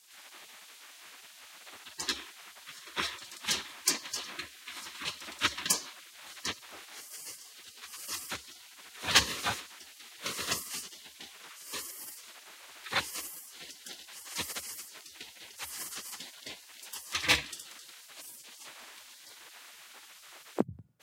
Tap unscrew old fire ext
Tapping on various parts of an old brass fire extinguisher with the handle end of a Stanley knife; then unscrewing the top, removing it, putting it back on and screwing it again. Recorded indoors onto minidisc with ECM-DS70P condenser mic at c. 1m range, unprocessed, some background noise.